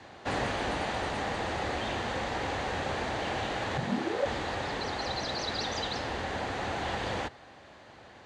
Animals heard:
Veery